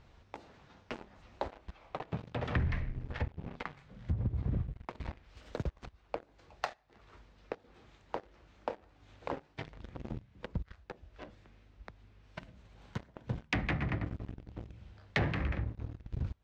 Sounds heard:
footsteps, light switch, wardrobe drawer open close